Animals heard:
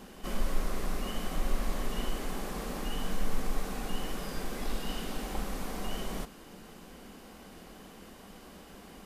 Red-winged Blackbird